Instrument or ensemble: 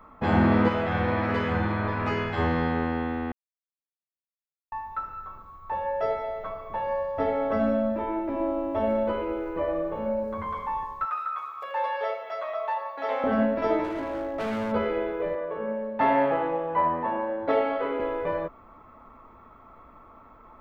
solo piano